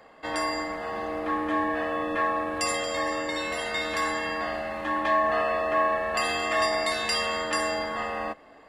Church bells chime. St. Nicholas Cossack Cathedral in Omsk.
See also in the package
Duration: 7:01
Recorded: 11-02-2013.
Recorder: Tascam DR-40
church-bell, ring, ringing, cathedral